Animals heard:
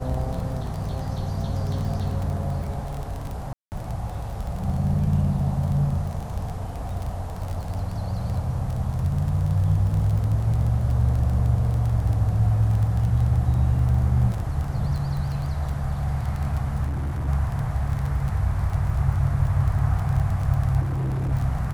Ovenbird, Yellow Warbler